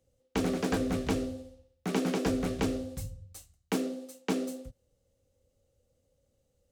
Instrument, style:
drum kit, funk